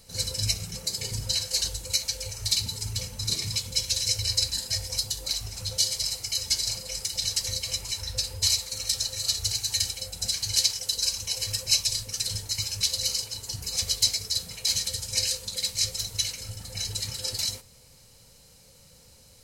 Gas Water Boiler
Recording of a relatively loud domestic gas boiler. The time clock is audible and clicks regularly. Recorded on a Wileyfox Storm phone.
ticking, bubbling, rumble, creak